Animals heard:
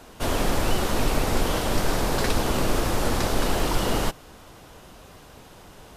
Scarlet Tanager